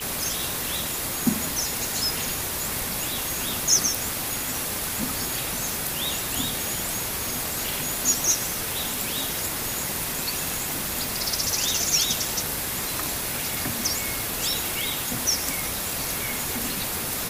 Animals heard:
Little Weaver, Red-backed Scrub-Robin